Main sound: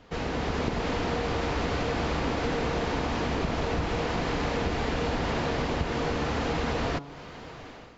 fan